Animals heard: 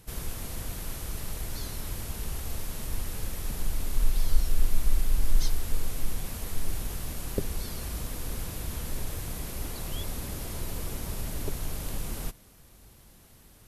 Hawaii Amakihi